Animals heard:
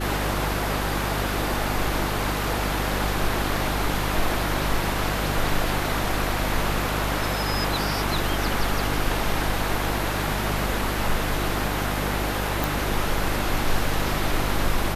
American Pipit, White-crowned Sparrow